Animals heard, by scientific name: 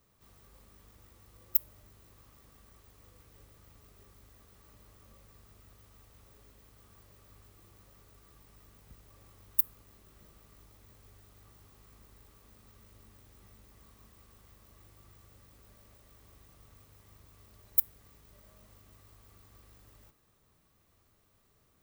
Poecilimon ornatus